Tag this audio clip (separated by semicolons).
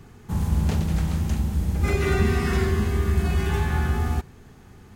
industrial; sound; soundboard; piano